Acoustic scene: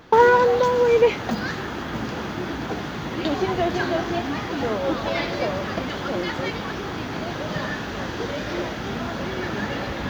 residential area